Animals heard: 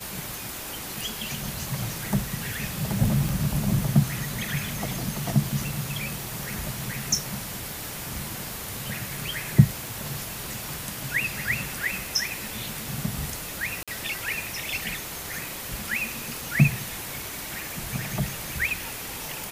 Mariqua Sunbird, Slate-colored Boubou